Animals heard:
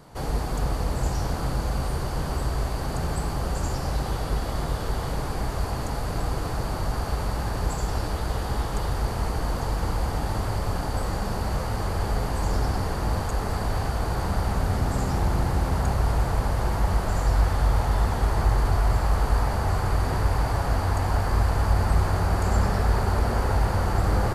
Black-capped Chickadee